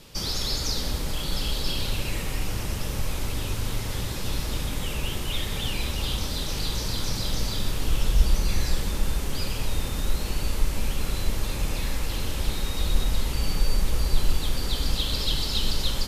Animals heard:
Black-capped Chickadee, Chestnut-sided Warbler, Eastern Wood pewee, Mourning Warbler, Ovenbird, Red-eyed Vireo, Scarlet Tanager, White-throated Sparrow